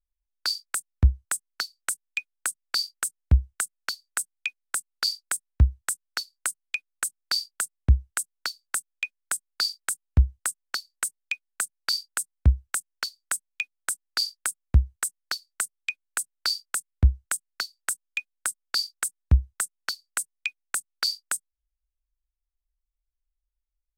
West Side Bike Beat
A little beat made in Garageband v10.3.4. Uses the Boutique 78 beat machine at 105 bpm for a dainty and quirky sound.
Credit Marc Ella Roy and link to this page if you use this beat! Thanks!
105-bpm, beat, beat-machine, beats, cheery, drum-loop, fun, garage, happy, lofi, loop, music, percussion-loop, quirky, rhythm, song